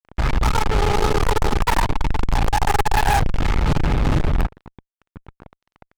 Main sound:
mosquito